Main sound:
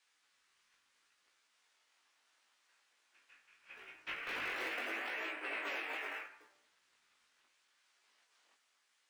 footsteps